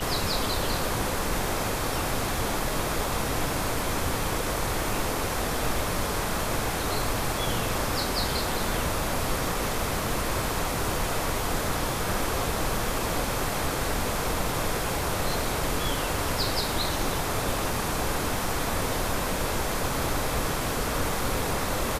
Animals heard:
Fox Sparrow